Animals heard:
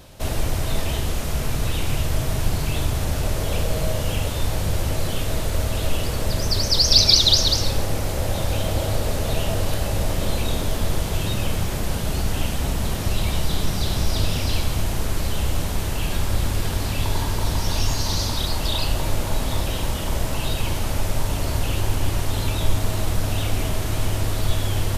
Blue Jay, Chestnut-sided Warbler, Mourning Warbler, Ovenbird, Red-eyed Vireo